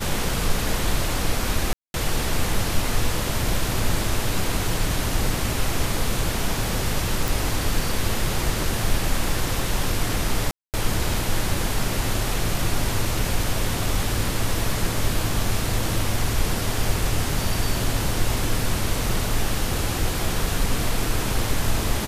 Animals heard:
Black-throated Green Warbler